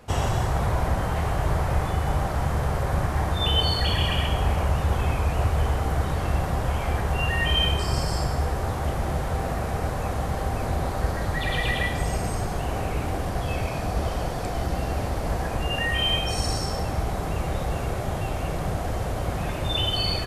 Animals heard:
American Robin, Wood Thrush